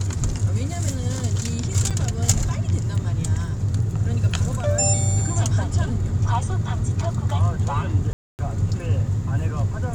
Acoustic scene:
car